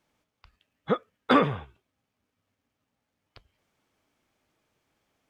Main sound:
throat clearing